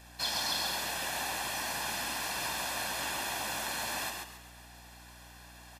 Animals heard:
Ovenbird, Red-eyed Vireo